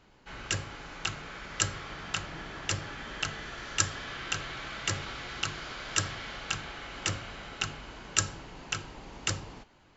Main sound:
valve